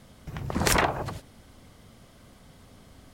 Book Turn Page 1
Variation of turning a page of a book
book, page, turn, turning